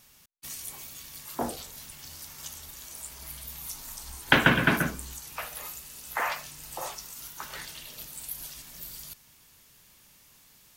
Home cooking.
Recorded: Iphone RODE with VideoMic microphone.
fry, cook, roast, kitchen, Cooking, oil, mixing, meat, food